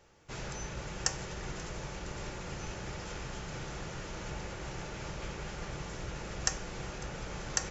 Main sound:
valve